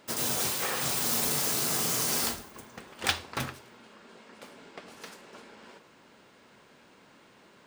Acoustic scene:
kitchen